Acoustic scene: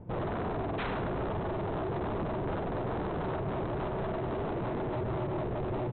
elevator